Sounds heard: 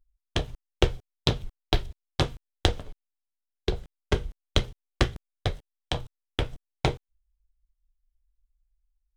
walk and footsteps